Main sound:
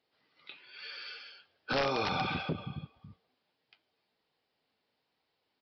sigh